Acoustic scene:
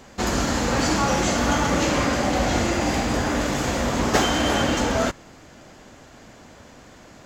subway station